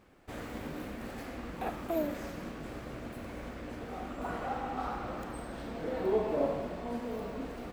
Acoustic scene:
subway station